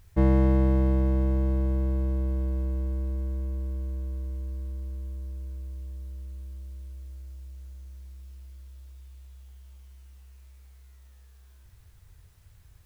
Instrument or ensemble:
fm piano